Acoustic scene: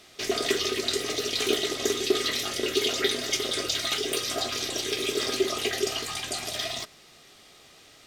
restroom